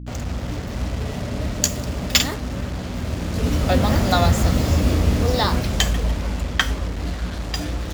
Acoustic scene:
restaurant